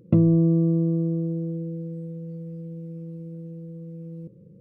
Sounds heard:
acoustic guitar, guitar, plucked string instrument, musical instrument, music